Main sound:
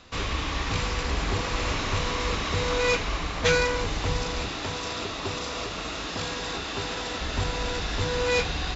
slide rail